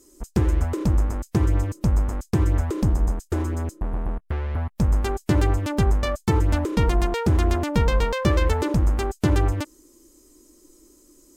A music I made for a dance I did.